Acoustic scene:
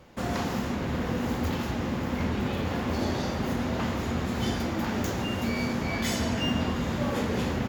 subway station